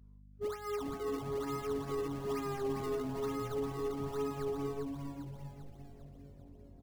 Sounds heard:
wind instrument and woodwind instrument, musical instrument, music